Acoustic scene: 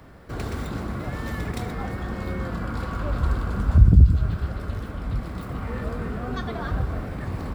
park